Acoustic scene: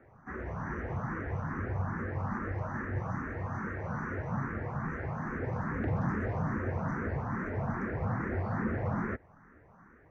bus